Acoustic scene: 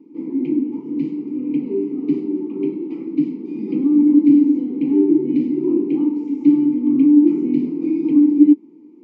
cafe